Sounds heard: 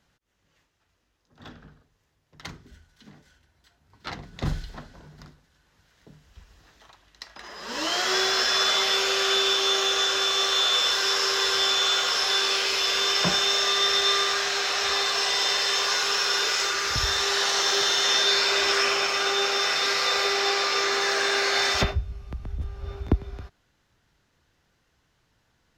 vacuum cleaner, window open close